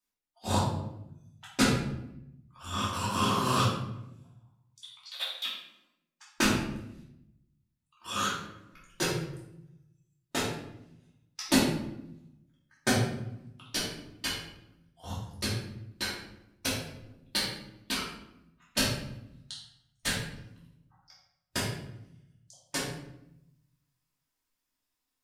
Several spitting noises recorded with the aim of getting a realistic sound and nothing besides spitting. I actually spit (not dry spitting) into a plastic bag. The impact on the plastic bag can be heard, but it isn't too bad. The first half is P-spitting and the second half is T-spitting (shape mouth is held in). A little bit of horking and squishing as well. Recorded with a Shure SM58 in a treated room.
gross, hork, saliva, spit, spitting